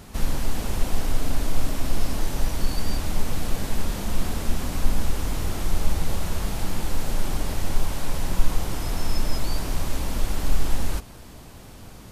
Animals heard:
Black-throated Green Warbler